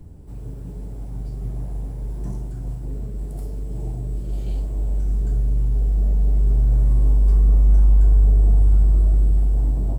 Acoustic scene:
elevator